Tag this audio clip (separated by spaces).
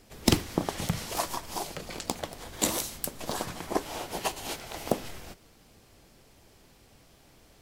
footstep footsteps step steps